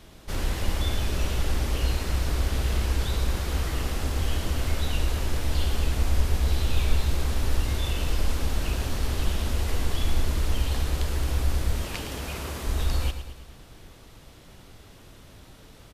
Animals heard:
Red-eyed Vireo